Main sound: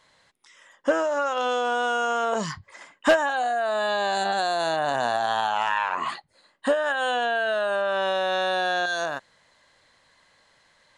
sigh